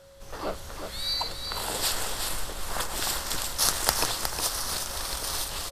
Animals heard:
Hermit Thrush